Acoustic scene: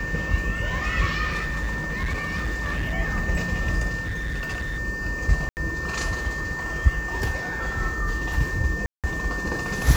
residential area